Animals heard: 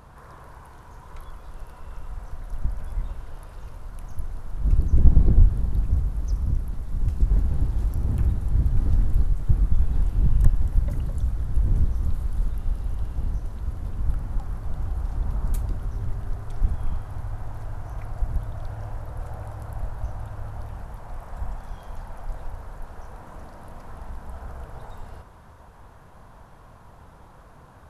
Blue Jay, Red-winged Blackbird, Swamp Sparrow